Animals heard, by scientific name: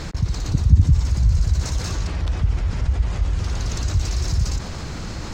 Chorthippus biguttulus